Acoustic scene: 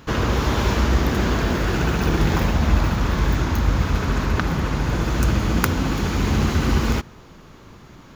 residential area